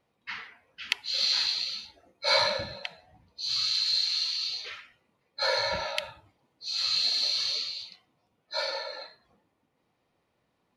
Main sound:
sigh